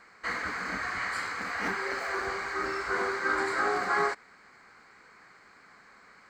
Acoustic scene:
cafe